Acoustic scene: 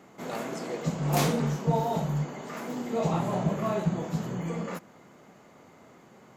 cafe